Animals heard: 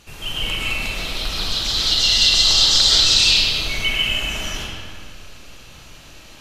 American Robin, Black-capped Chickadee, Ovenbird